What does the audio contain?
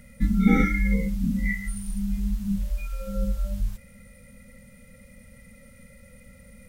Bonks, bashes and scrapes recorded in a hospital at night.
hospital, percussion